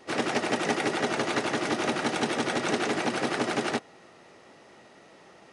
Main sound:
sewing machine